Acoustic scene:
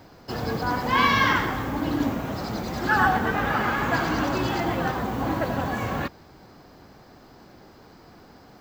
park